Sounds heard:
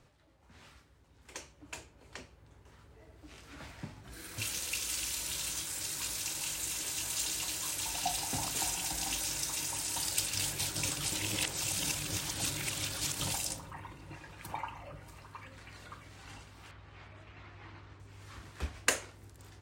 footsteps, light switch, running water